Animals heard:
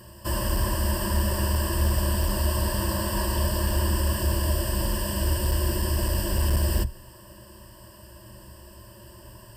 Ovenbird